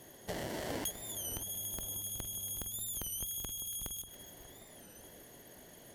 %Chip Mess1
The CPU of this keyboard is broken, but still sounding. The name of the file itself explains spot on what is expected.
homekeyboard, 16, sample, hifi, 44, from, lofi